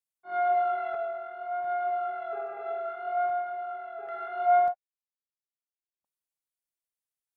PONCHON Alix 2016 2017 ScarySiren
Theme Scary Siren :
Production Step :
I record a scream. I cut it and extract two different sounds from it. I change the pitch to get the sound more high-pitched. I also change the tempo to be more slow. I separate the track in two and invert the last part. With the enveloppe tool, i change some part of my track manually. I amplify the track. I also use the reverb effect and amplify the size of the room of 60%. I used the noise reduction. At the end I fade out. I used the noise reduction.
Description :
This sound look like a siren or an alarm. Because the sound is high-pitched, it award an horrific aspect to the track. For me this siren can take place in an old and creepy factory. In some aspect, there is some metallic noise in this sound. The no-regularity of the siren also participate to this strangeness feeling.
Typologie de Schaeffer :
Masse: Tonique
Timbre harmonique: Acide
Grain: Itération
Allure: Naturelle
Dynamique: Violente
Profil Mélodique: Descendant puis ascendant
alarm, creepy, emergency, high-pitched, horror, scary, sinister, siren, terrifying, terror